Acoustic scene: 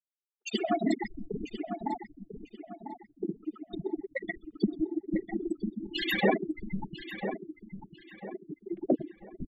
kitchen